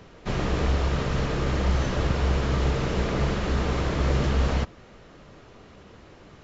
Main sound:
fan